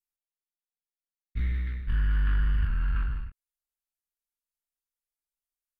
guacamolly pan bass combo
Reverse, pitch drop, version of _pan_bass. Notes... high to low. Not as much pan.
bass, grind, low